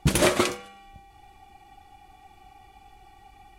Crash of metal objects
chaotic, clatter, crash, objects